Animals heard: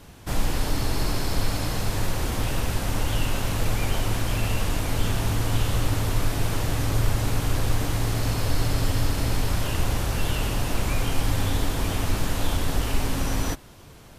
American Robin, Black-throated Green Warbler, Pine Warbler